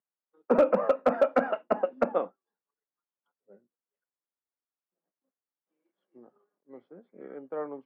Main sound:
cough